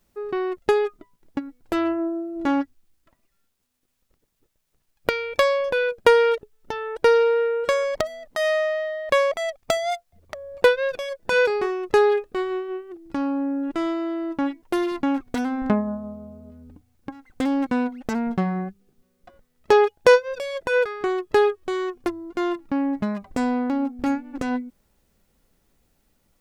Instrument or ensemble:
acoustic guitar